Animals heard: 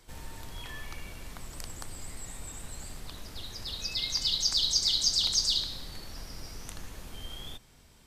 Black-and-white Warbler, Black-throated Blue Warbler, Eastern Wood pewee, Ovenbird, Wood Thrush